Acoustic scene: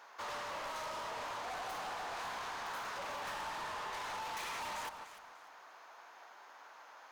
subway station